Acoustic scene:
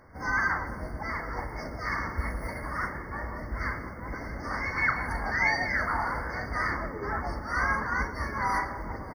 park